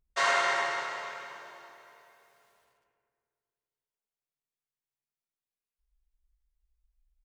A recreation of the typical MGS detected lead.
alert, detected, gear, Metal, solid